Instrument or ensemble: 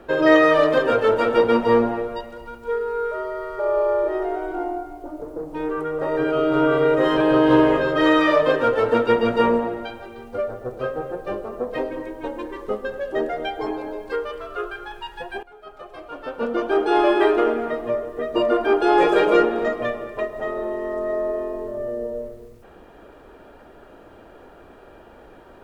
wind octet